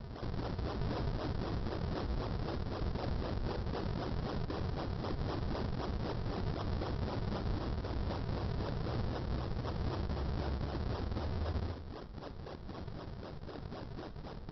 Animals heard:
Red-eyed Vireo